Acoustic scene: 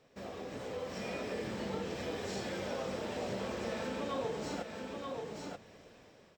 cafe